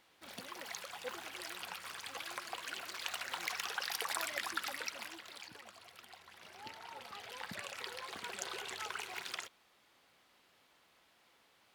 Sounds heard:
stream, water